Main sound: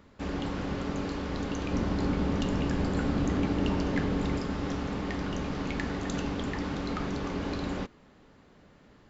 pump